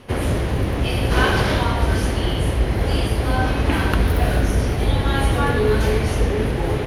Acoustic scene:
subway station